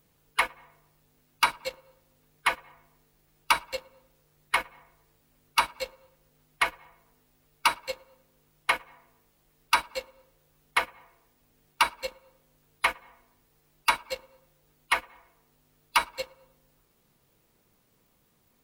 Kaappikello, tikitys, käynti / Grandfather clock ticking, 3-part ticking, slightly fixed old recording
Kello käy, raksuttaa rauhallisesti. Kolmiosainen tikitys. Hieman korjailtu vanha äänitys.
Paikka/Place: Suomi / Finland / Helsinki
Aika/Date: 10.03.1961
Clock, Finland, Finnish-Broadcasting-Company, Grandfather-clock, Kaappikello, Kello, Kellot, Longcase-clock, Soundfx, Suomi, Tehosteet, Tick, Ticking, Tikitys, Yle, Yleisradio